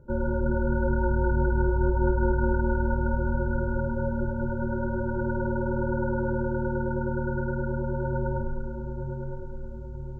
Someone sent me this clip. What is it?
Long drone, chimes
Slowly ascending and descending drone with rising and falling artificial harmonic feedbacks - very, very deep bottom end. This is a heavily processed sample that was constructed from the digital input of my Ibanez TCY10 acoustic guitar running directly into my computer via an Audigy2ZS device.